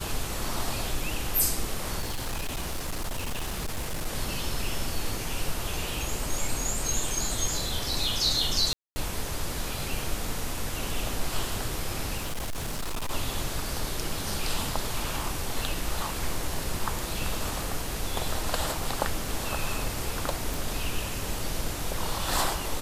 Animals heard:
Black-and-white Warbler, Black-throated Green Warbler, Ovenbird, Red-eyed Vireo, Scarlet Tanager